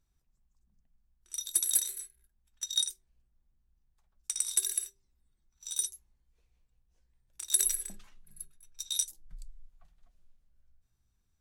25. 2 Monedas en un frasco
frasco, monedas, moneda